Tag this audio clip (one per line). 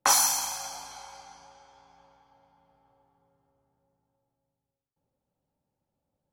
metal
octagon
heavy
drum
kit
signature